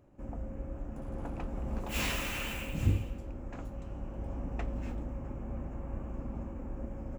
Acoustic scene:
bus